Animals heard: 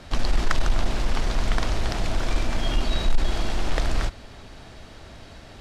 Hermit Thrush